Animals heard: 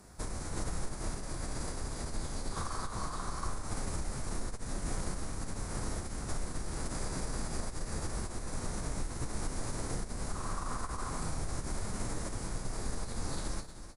Dark-eyed Junco, Northern Flicker, Ovenbird